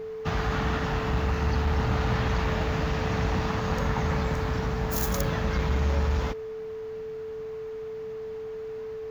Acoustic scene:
residential area